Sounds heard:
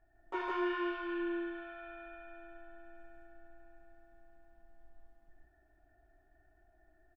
gong, percussion, musical instrument, music